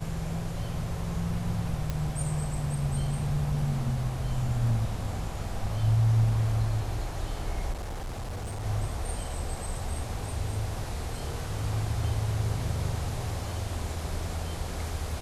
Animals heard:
American Goldfinch, Black-capped Chickadee